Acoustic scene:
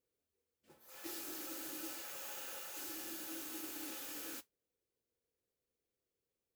restroom